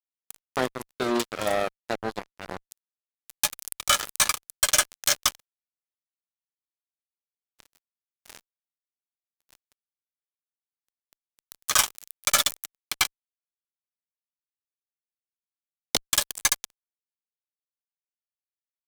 FranklinStovePebblesOnMetal RX
Various sounds from VERY old franklin wood burning stove
door, groans, clang, rusty, metal, stove, metallic, hinge, old, iron